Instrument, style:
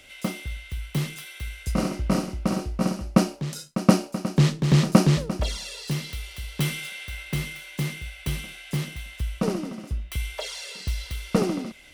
drum kit, latin